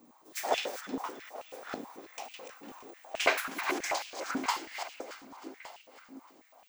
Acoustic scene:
kitchen